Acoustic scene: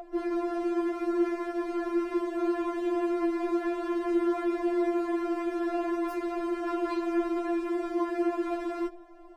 subway